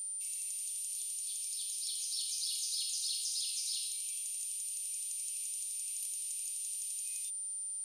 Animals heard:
Ovenbird, Wood Thrush